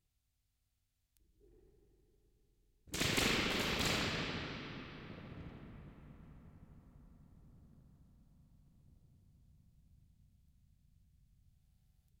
0001 Spring Hit
I opened my Fostex 3180 spring reverb and hit the springs.
Useful for that dub track of yours.
Fostex, Reverb, Spring, Analog, 3180